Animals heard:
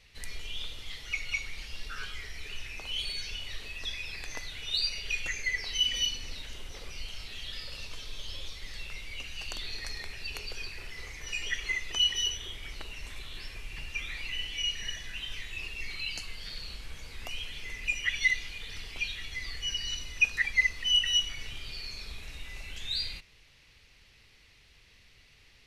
Hawaii Amakihi, Iiwi, Red-billed Leiothrix, Warbling White-eye